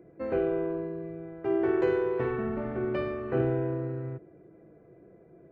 Emotional Piano 005 (Am-80)
Emotional Piano 005 Key: Am - BPM 80